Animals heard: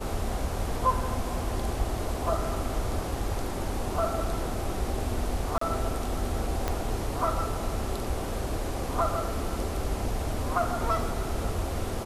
Canada Goose